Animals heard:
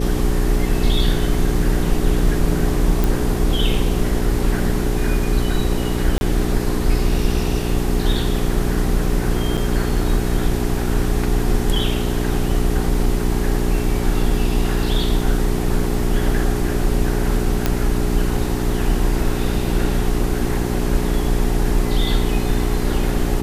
Blue-headed Vireo, Hermit Thrush, Northern Parula, Red-winged Blackbird